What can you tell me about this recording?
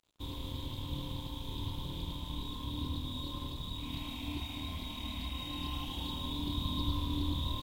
Fubraculator: Another machine used to make transportation pods for the SynGlybits!